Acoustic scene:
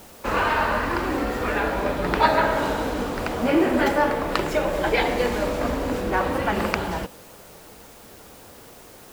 crowded indoor